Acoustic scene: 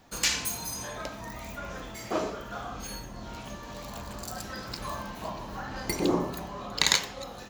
restaurant